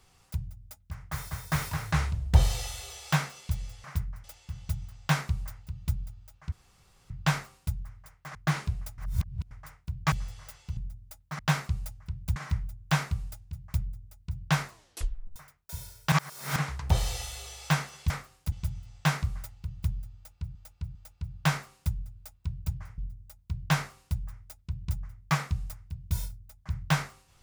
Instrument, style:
drum kit, hiphop